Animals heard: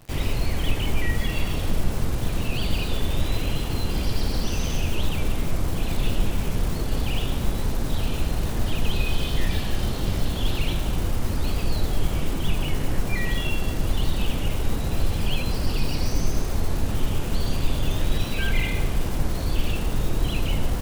Black-throated Blue Warbler, Brown Creeper, Eastern Wood pewee, Ovenbird, Red-eyed Vireo, Rose-breasted Grosbeak, Wood Thrush